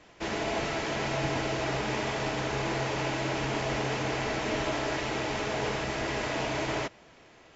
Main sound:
fan